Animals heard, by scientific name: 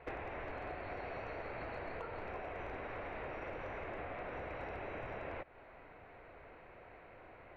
Boana faber